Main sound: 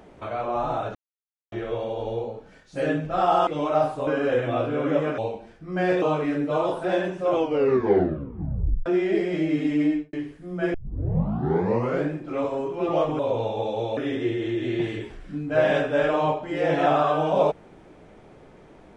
singing